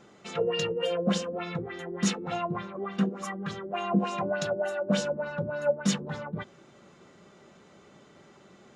wahwah, hard limited